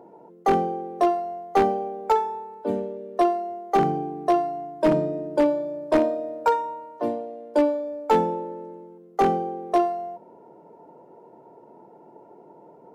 SFX for the game "In search of the fallen star". This is the song that plays in the farm section.
ambience, atmosphere, midi, music, relaxing